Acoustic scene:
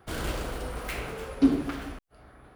elevator